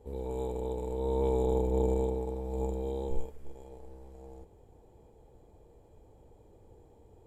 Bb1 dom 01-09
It is a recording of a musical play composed by me.
Voice: Agustín Domínguez (me)
human, male, man, registro, speech, sub-grave, vocal, voice